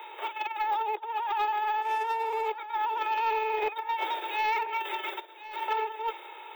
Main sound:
mosquito